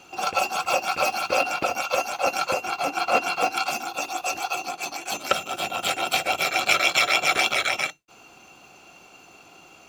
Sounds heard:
tools